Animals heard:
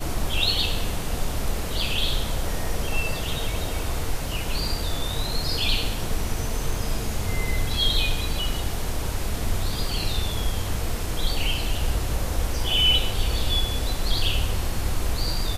Black-throated Green Warbler, Eastern Wood pewee, Hermit Thrush, Red-eyed Vireo